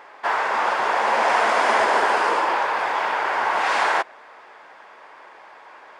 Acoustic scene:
street